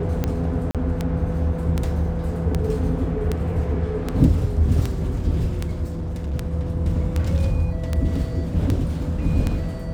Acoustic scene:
bus